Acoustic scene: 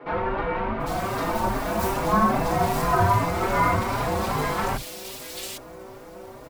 restaurant